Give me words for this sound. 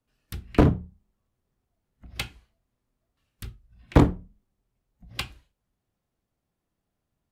The sound of a cupboard door being open and closed. The door clicks open and closed as it uses a ball-bearing latch to keep it closed.
Recorded with a Zoom iQ7.